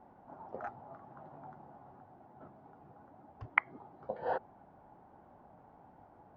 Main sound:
cough